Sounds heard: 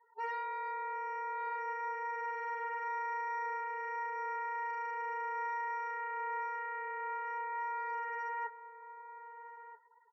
wind instrument and woodwind instrument, musical instrument, music